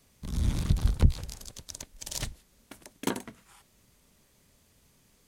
Slide and flipping through cards
cloth, fabric, hiss, metal, object, slide, swish